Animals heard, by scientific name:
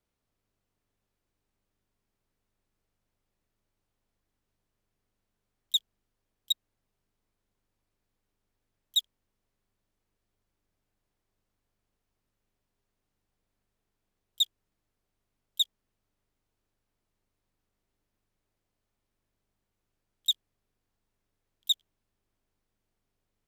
Eugryllodes escalerae